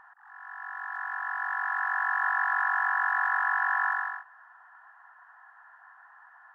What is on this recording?
Security Scanning 01 Remastered
Security Scanning
Can for example be a robot patrolling or lasers that you have to avoid in order to not get detected and / or killed!
If you enjoyed the sound, please STAR, COMMENT, SPREAD THE WORD!🗣 It really helps!
More content Otw!